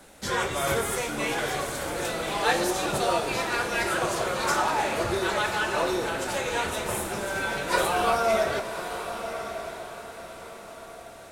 Bar restaurant closing, chatter, glasses, walla, medium adult murmur
New York City nightclub after closing at 4am, crowd walla, bouncers, kitchen staff
glasses, medium, closing, chatter, walla, Bar, murmur, talking, crowd, people, restaurant, adult